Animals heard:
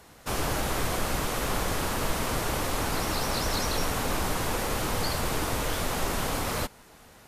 Dusky Flycatcher, MacGillivray's Warbler